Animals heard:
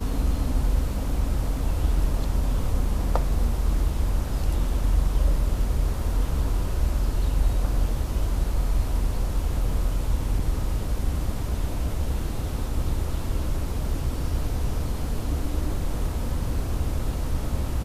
Black-throated Green Warbler